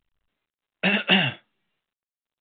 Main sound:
cough